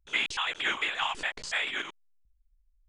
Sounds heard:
whispering, human voice